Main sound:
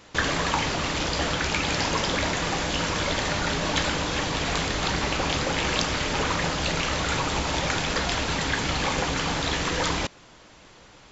pump